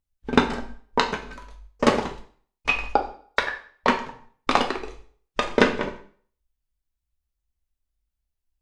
Throwing small wood pieces
Me throwing small wooden pieces. Recorded with Tascam DR-05
plank, fall, wooden, lath, hit, falling, throwing, hitting, firewood, slat, wood, throw, slash, tree, stick, small